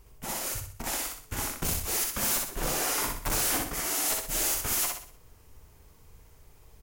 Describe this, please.
Paint Brush on Canvas
A paintbrush stroking fast over a canvas. Recorded with a Sony IC.